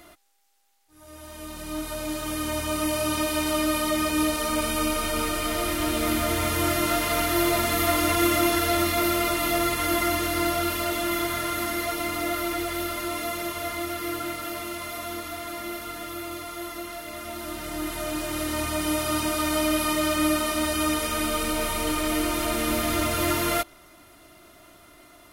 Melodie Anfang 2
Melodie voice synth space sadness
Melody, venus, mekur